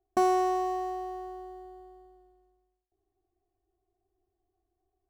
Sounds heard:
acoustic guitar, guitar, plucked string instrument, musical instrument, music